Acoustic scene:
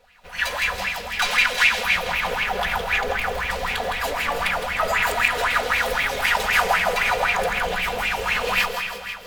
crowded indoor